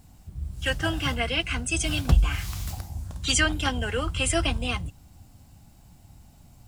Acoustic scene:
car